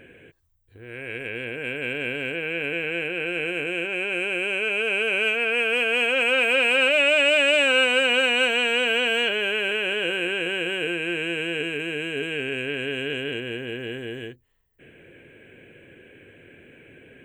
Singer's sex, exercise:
male, scales